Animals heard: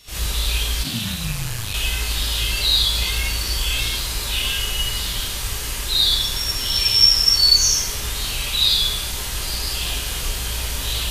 Black-throated Green Warbler, Blue-headed Vireo, Eastern Wood pewee, Red-breasted Nuthatch, Red-eyed Vireo